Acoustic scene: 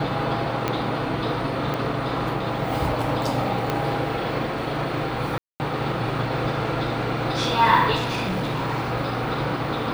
elevator